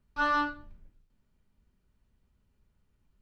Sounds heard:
wind instrument and woodwind instrument, musical instrument, music